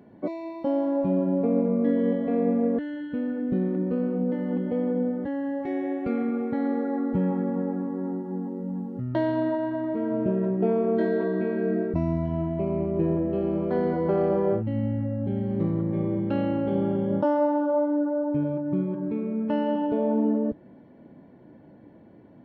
STUDY IN B MINOR-SLO (FS)
Recorded with my Epi SG through the Focusrite interface and Walrus Slo pedal on dream setting. Edited with Reaper and thanks to Kenny Gioia for the tips. Thanks. :-)
SETTING, GUITAR, DREAM, SLO, PEDAL